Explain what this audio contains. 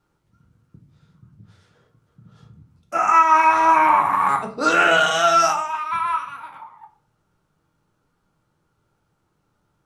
Painful sounds and death